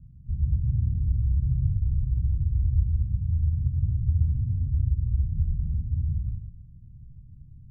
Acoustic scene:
car